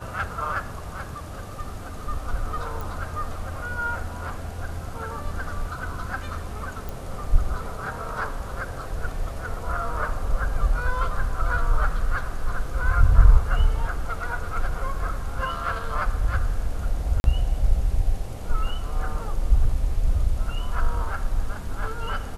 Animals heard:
Canada Goose